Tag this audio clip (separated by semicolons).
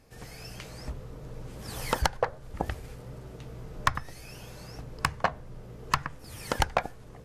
lower; lift; chair; office